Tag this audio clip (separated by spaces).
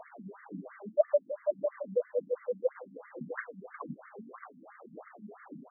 A320 airbus airplane belt cabin chime ding field-recording interphone seat seatbelt sign